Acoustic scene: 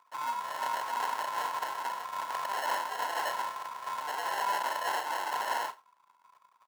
restaurant